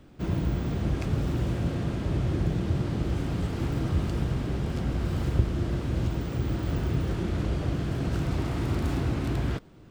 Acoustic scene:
subway